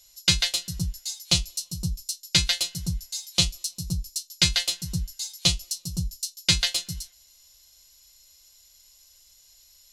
swinging drum loop made with Apple's flanger, matrix reverb and dynamics processors. made with Linplug RMIV in Logic 2003. Used by ADF on 'Hope' from the Tank Album. 2005